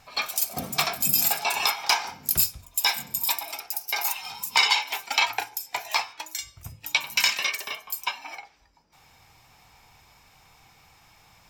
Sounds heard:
cutlery dishes